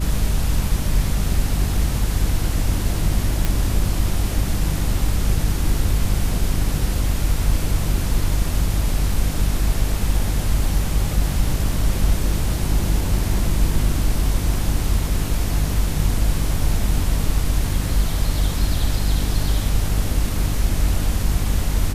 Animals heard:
Ovenbird